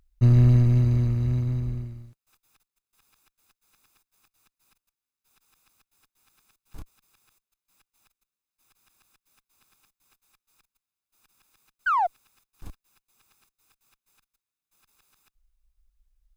This mantra is for peace